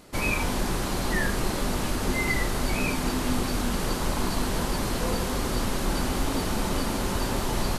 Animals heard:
Yellow-backed Oriole